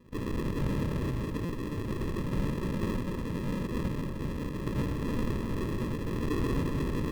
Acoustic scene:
subway station